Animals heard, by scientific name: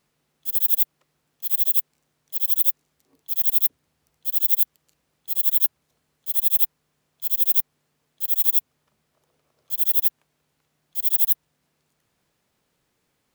Platycleis intermedia